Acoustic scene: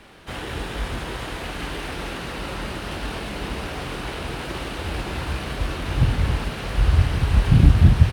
park